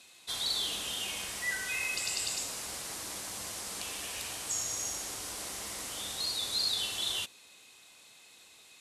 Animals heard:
Veery, Wood Thrush